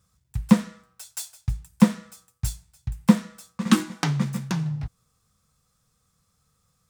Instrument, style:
drum kit, rock